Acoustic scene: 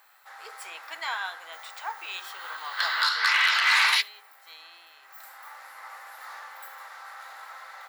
crowded indoor